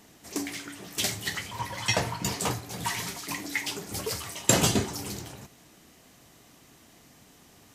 Washing Up
The sounds of someone washing dishes, clanking and clinking cutlery and dishes.